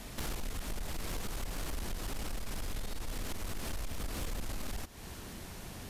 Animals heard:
Hermit Thrush